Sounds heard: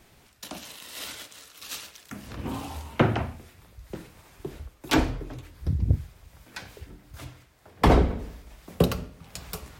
door open close, footsteps, wardrobe drawer open close